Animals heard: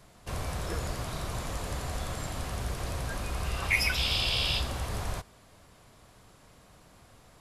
Red-winged Blackbird, Song Sparrow